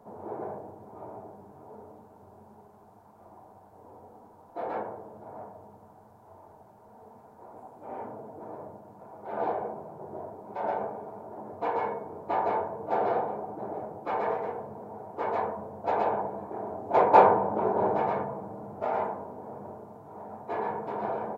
GGB A0228 tower NEE
Contact mic recording of the Golden Gate Bridge in San Francisco, CA, USA from the east surface of the east leg of the north tower. Recorded October 18, 2009 using a Sony PCM-D50 recorder with Schertler DYN-E-SET wired mic.
bridge, cable, contact, contact-mic, contact-microphone, DYN-E-SET, field-recording, Golden-Gate-Bridge, metal, microphone, Schertler, Sony-PCM-D50, steel, steel-plate, wikiGong